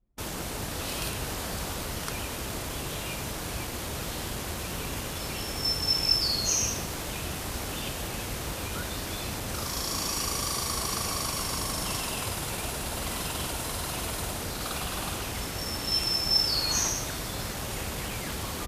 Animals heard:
Black-throated Green Warbler, Red Squirrel, Red-eyed Vireo